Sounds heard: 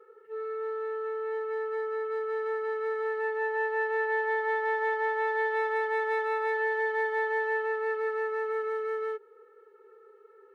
wind instrument and woodwind instrument, musical instrument, music